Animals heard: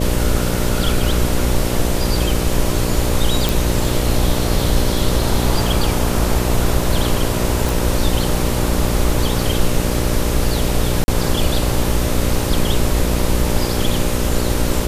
American Crow, Blackburnian Warbler, Ovenbird, Red-eyed Vireo